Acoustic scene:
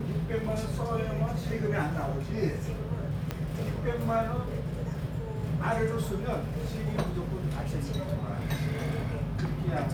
restaurant